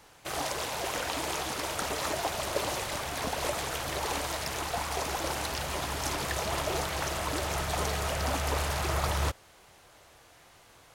Brook with village atmosphere
Countryside atmosphere. Brook and barking dogs. Motorcycle in a background. Recorded with Zoom H6 MS capsule.
brook, dogs, river, village